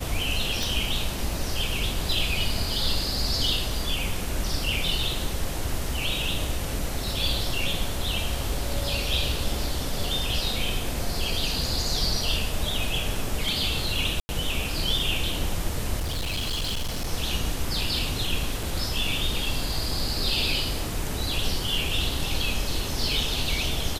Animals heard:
Black-throated Blue Warbler, Ovenbird, Pine Warbler, Red-eyed Vireo, Scarlet Tanager